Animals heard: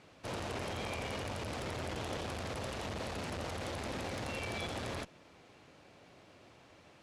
Wood Thrush